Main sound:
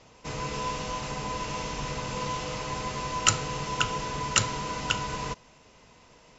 valve